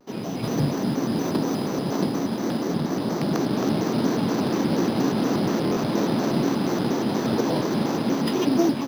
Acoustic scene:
subway